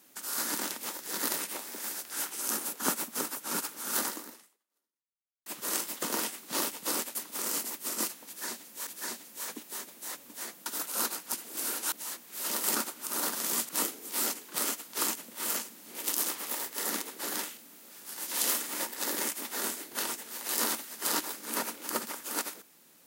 20090405.hairy.chest
close-up of the noise of my chest being scratched, stereo recording. Sennheiser MKH60 + MKH30 into Shure FP24 preamp, Edirol R09 recorder